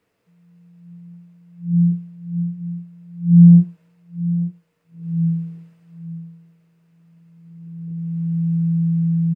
mic tap+mid larsen
microphone tap with ambient sound and mid frequency larsen effects.
Recorded with Rode NTG2 connected to Motu Ultralite MK4
record, microphone, studio, ambient, larsen, mic, frequence, field-recording